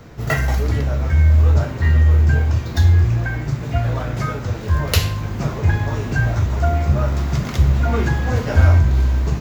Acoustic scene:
cafe